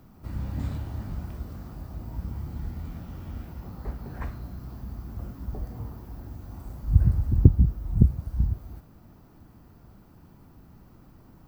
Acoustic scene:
residential area